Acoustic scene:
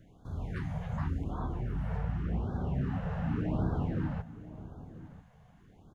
bus